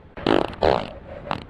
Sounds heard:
fart